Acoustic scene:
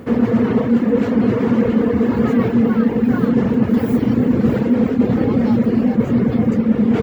subway